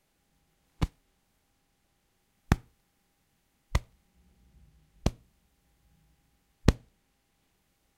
Various sounds created by hitting a pillow. I used it for soccer kicks. Recorded with a Zoom H2n Handy Recorder.
soccer, hit, kick, impact, ball, football, various